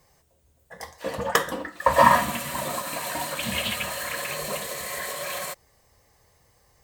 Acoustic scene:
restroom